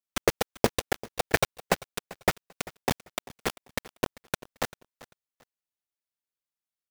Horse Galloping
I recorded , this sound using the sand box , that was available to me in the SoundBooth on my campus. I created the horses hoof running sound, by stomping a wooden block into the sand box repetitively and I tried to mimic how a horse would run or move. I also played around with the pacing of the sound recording. So it can be used for a horse that is speeding up and slowing down.
running, hooves, Horse, race